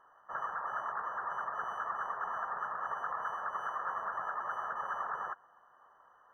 EMF ambience
recorded with coil mic